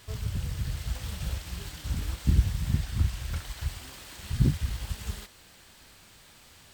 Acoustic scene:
park